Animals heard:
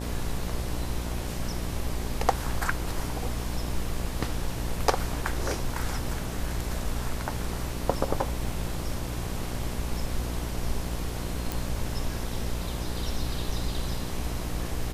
Ovenbird